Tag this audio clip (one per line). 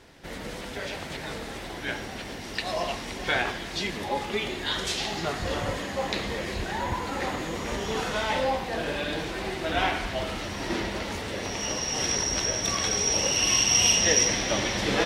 ambience
announcement
arrive
depart
departure
diesel
diesel-train
doncaster
engine
field-recording
footsteps
listen-with-headphones
luggage
male
pacer
passenger-train
platform
rail
railway
railway-station
station
train
trains
voice